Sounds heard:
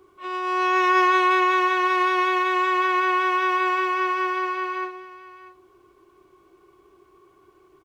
bowed string instrument, musical instrument, music